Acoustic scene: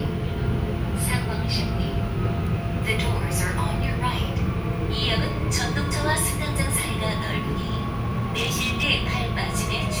subway